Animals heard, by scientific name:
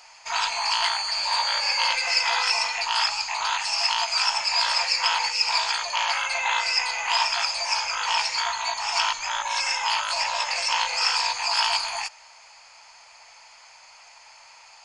Boana raniceps, Dendropsophus minutus, Elachistocleis matogrosso, Physalaemus albonotatus, Physalaemus nattereri, Scinax fuscovarius